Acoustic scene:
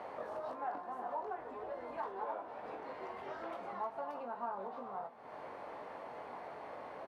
crowded indoor